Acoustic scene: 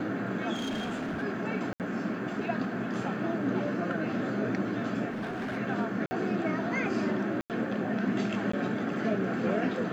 residential area